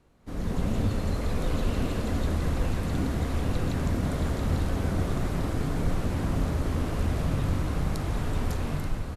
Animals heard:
Northern Cardinal